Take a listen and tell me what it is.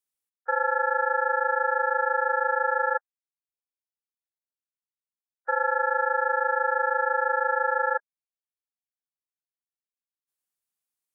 Telefono - Pure Data
effect, fx, phone, ring, sound